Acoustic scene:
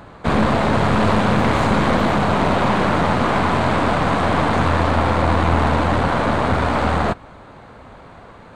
street